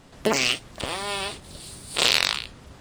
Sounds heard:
fart